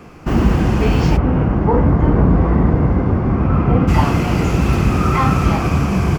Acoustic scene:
subway